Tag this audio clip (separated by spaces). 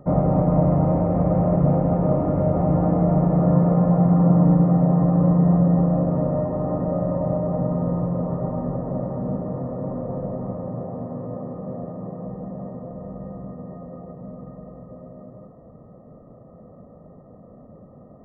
ambient pad multisample artificial smooth dreamy drone soundscape evolving